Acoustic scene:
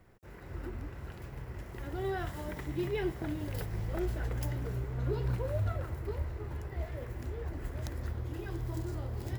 residential area